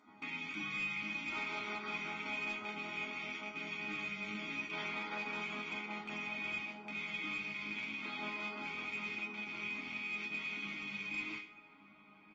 E-Major blues
12-bar blues in E Major, rhythm guitar and lead guitar with a tremolo effect and drive.
blues, electric, experimantal, experimental, guitar, instrumental, music